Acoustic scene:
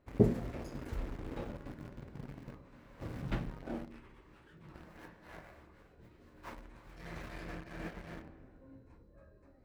elevator